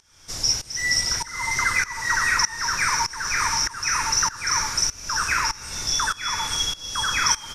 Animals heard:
Amazonian Grosbeak, Black-faced Antthrush, Buff-breasted Wren, Hauxwell's Thrush, Thrush-like Wren, unidentified bird